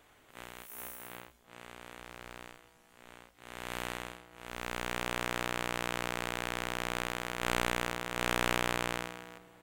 Recording direct to drive and slightly processed with Cool Edit 96 using an old telephone pickup used for recording phone calls. When placed near a source of electromagnetic radiation it produces sound. Moving around my PC monitor.
interference, monitor, pickup